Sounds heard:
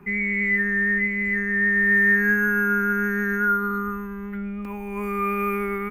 singing, human voice